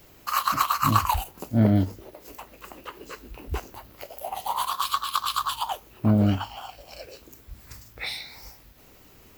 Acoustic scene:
restroom